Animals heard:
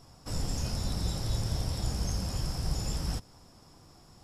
American Crow, Black-capped Chickadee